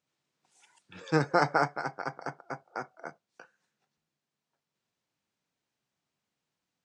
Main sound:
laughter